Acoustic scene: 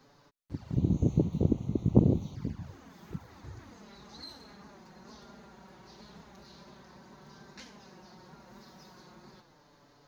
park